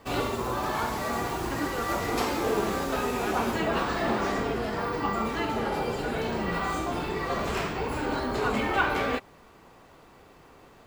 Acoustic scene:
crowded indoor